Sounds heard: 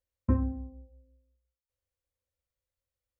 bowed string instrument, musical instrument, music